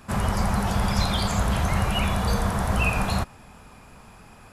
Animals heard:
Gray Catbird